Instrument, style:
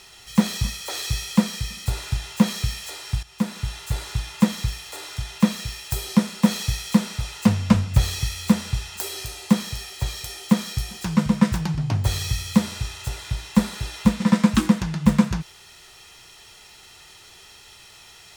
drum kit, rock